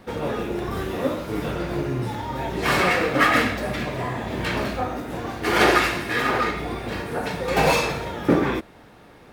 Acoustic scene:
cafe